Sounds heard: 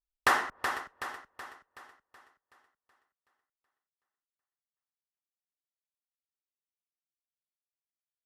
clapping, hands